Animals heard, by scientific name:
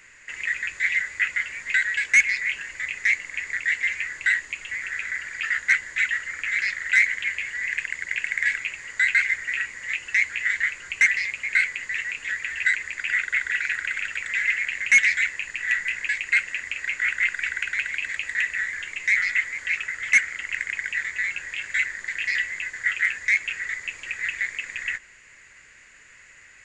Boana bischoffi, Sphaenorhynchus surdus